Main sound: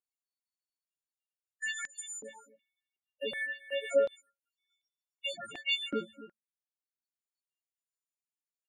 cough